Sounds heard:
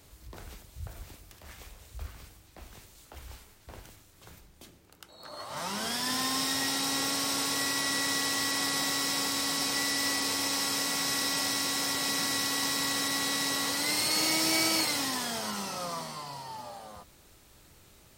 footsteps, vacuum cleaner